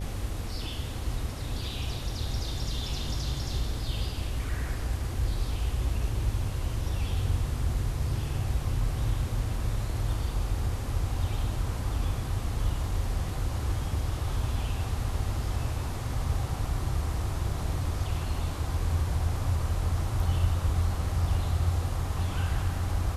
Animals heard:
Ovenbird, Red-bellied Woodpecker, Red-eyed Vireo